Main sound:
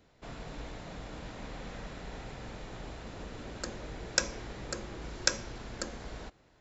valve